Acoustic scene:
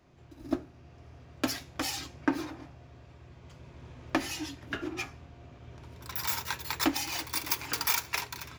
kitchen